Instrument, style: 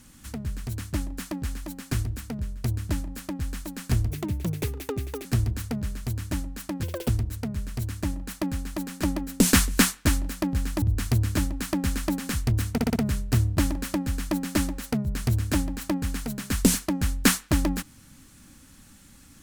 drum kit, latin